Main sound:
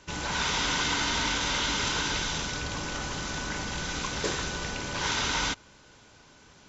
pump